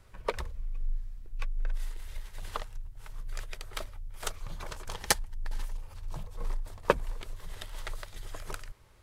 Opening and closing of glovebox in Ford Taurus with rummaging around